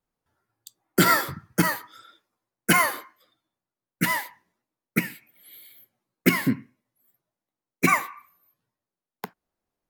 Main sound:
cough